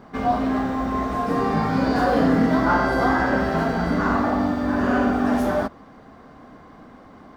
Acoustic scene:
crowded indoor